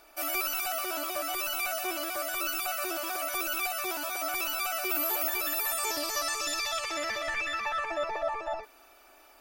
a synth arpeggio made using Image-Line's Poizone analog synth VST plugin . running FL Studio as a host.